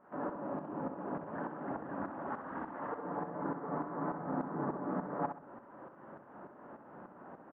Close recording of medium-sized waves washing up onto a stony beach. The stones create a very distinctive sound when the waves wash up onto them. Windy weather. Withernsea Beach, East Yorkshire 28 May 2015. Recorded with a 5th generation iPod touch.